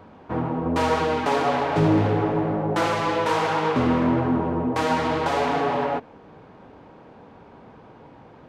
Modular synth loop
Modular synth with looping notes and gradual detuning